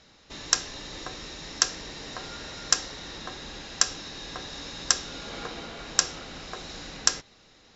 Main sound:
valve